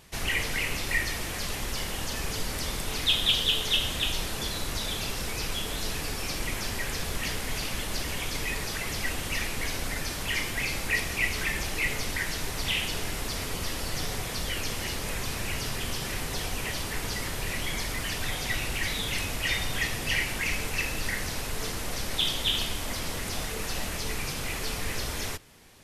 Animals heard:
Yellow-whiskered Greenbul